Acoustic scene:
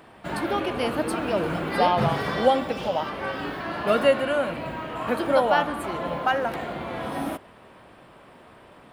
crowded indoor